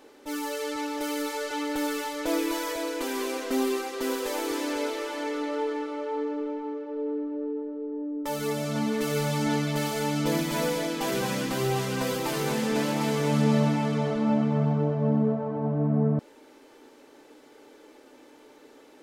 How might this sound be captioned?
Aetera loop
short electro pads, 120 BPM, A major
pads, BPM